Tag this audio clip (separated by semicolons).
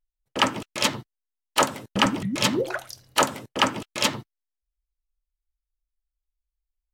4bars; loopable; bubble; 150bpm; seamless-loop; simple; rhythm; door; loop; Continuum-4; door-handle; rhythmic; bubbling; Joana